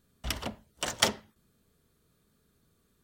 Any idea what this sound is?
Door-Handle-Jiggle-01
The sound of a front door's handle being jiggled or shaken as if locked.
Door, Handle, Jerk, Jiggle, Knob, Shake, Wooden